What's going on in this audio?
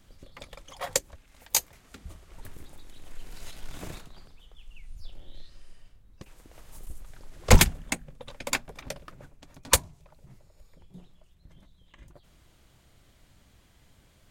1976 Volkswagen Cloth Top Open and Close
Vintage 1976 cloth top VW Bug.
I searched the database for this sound with no luck.
Luckily I had some friends that could help me out.
2 people (my Friends Terese and JB) opened and closed the cloth top while I sat in the passenger side recording.